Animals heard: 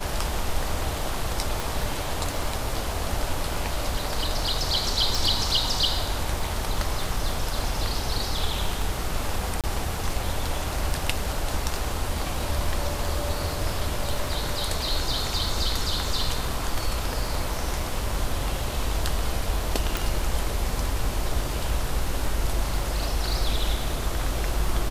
Black-throated Blue Warbler, Mourning Warbler, Ovenbird